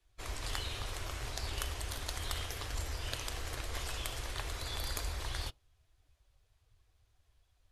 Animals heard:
Eastern Wood-Pewee, Red-eyed Vireo